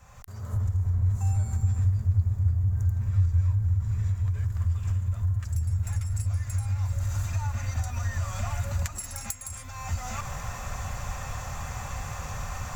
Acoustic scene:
car